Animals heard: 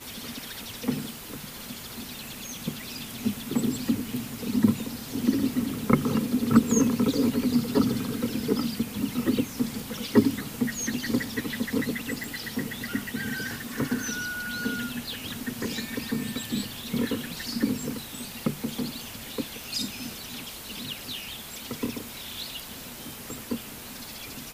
White-browed Coucal